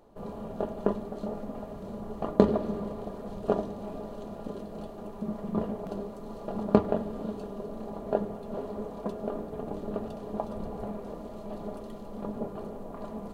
from my bathroom I recorded with a ZOOM H2N fireworks through te ventilation shaft. A special filter is the result. No editing or fx...
explosion, fire-works, fireworks, inside, shaft, ventilation